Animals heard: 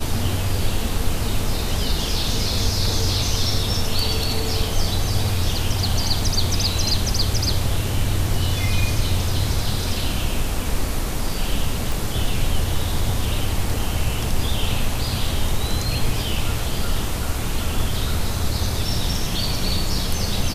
American Crow, American Robin, Eastern Wood pewee, Indigo Bunting, Ovenbird, Red-eyed Vireo, Wood Thrush